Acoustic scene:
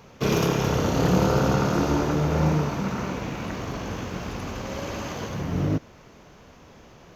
street